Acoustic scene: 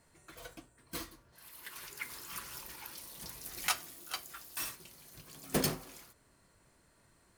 kitchen